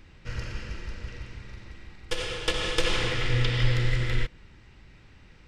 Started out with some button sounds from a TEAC A6300 then digitally manipulated them. If you used it I'd love to see how you used it.